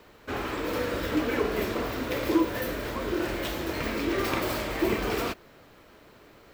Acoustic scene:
subway station